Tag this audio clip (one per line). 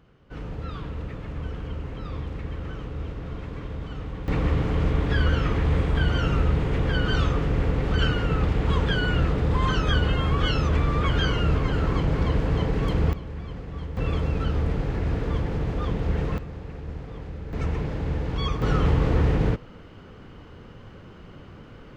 field-recording
flickr
harbour
ijmuiden
netherlands
northsea
seagulls
ship
ships